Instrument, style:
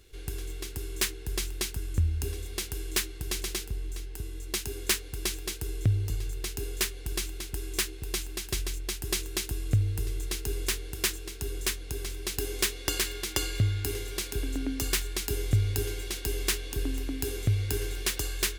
drum kit, afrocuban